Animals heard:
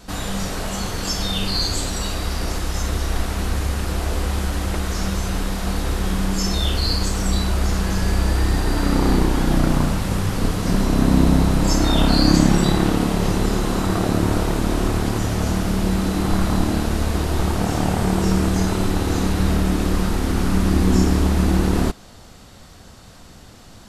Orange-billed Nightingale-Thrush, Rufous-capped Warbler